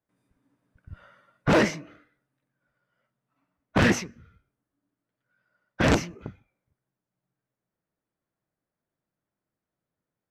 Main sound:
sneeze